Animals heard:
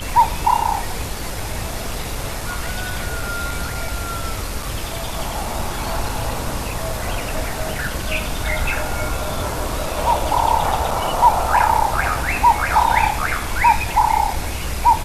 Slate-colored Boubou